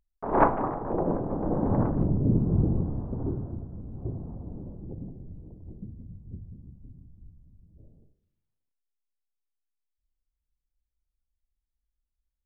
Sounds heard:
thunder, thunderstorm